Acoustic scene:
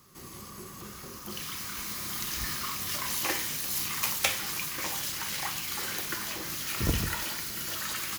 restroom